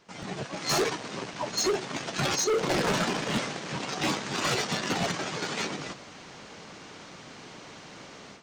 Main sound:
sniff